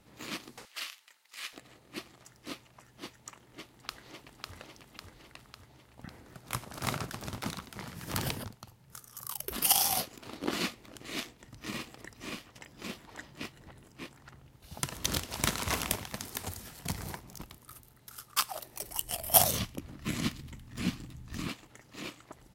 Eating chips, munching, smacking, bag rustle
Eating chips and making typical sounds (munching, swallowing, bag rustle)
Recorded with a Zoom H1 (internal mics)
chips, eat, food, mouth, munch, rustle, swallow